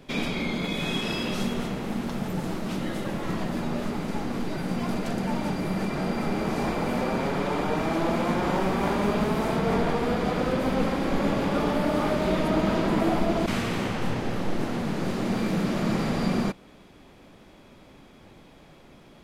ambience, metro, station, city, Moscow
Moscow metro station ambience.
Recorded via Tascam DR-100MkII.